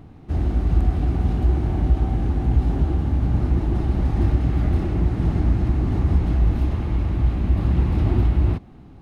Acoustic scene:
subway